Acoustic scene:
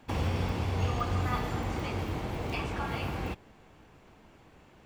subway station